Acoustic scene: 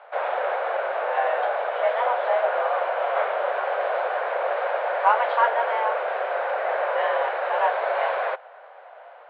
subway